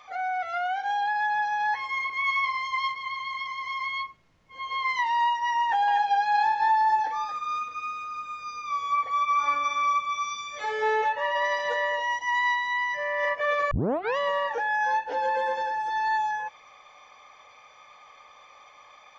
Voli playing 1
Small clip used in a play, where viol was played off stage